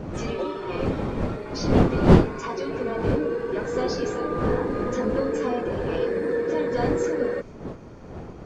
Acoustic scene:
subway